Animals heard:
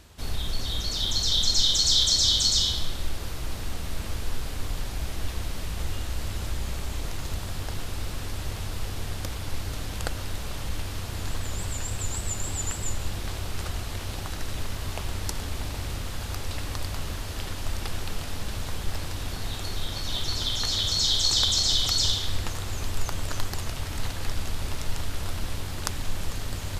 Black-and-white Warbler, Ovenbird